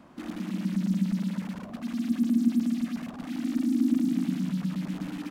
Created with AdSynDX freeware and processed with Cool Edit 96. Fuzz distortion effect applied. Stereo.